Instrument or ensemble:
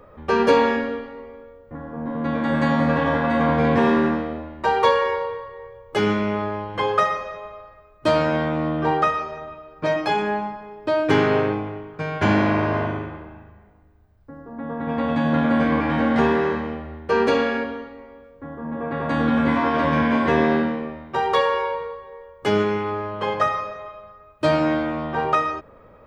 solo piano